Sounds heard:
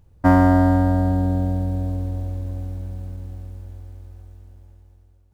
acoustic guitar, guitar, plucked string instrument, musical instrument, music